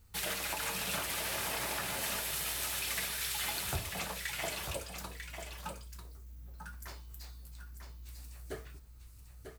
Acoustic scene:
kitchen